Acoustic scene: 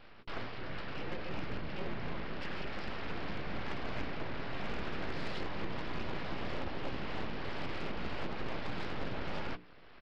subway station